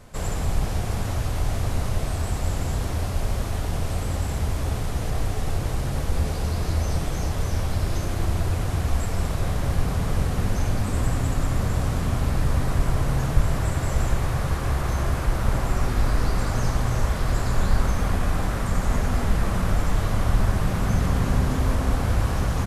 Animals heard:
Black-capped Chickadee